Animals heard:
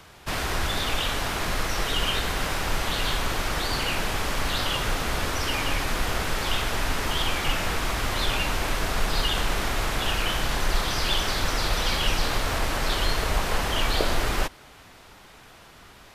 Ovenbird, Red-eyed Vireo